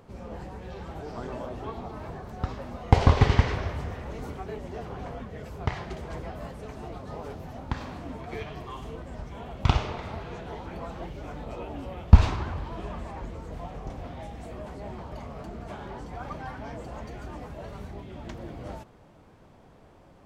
STE-014 minden beergarden battle behind
stereo field recording at minden near the weser riverside during the "250 years battle of minden" festival. sitting in a beergarden, the martial historical event staged in background. event recorded with zoom h2. no postproduction.
detonations, voices, canon, minden, field-recording, beergarden